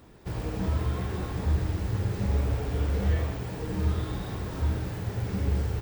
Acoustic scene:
cafe